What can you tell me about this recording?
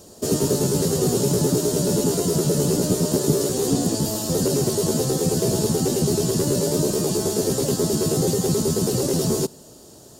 its a sound of my cell phone batery explosion. remix by me with audacity
audacity, batery, loop